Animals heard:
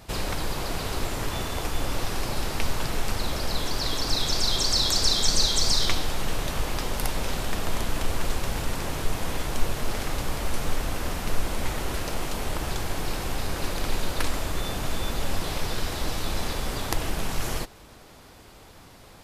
Ovenbird, Song Sparrow